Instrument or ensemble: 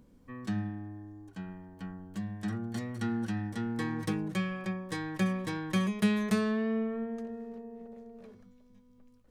acoustic guitar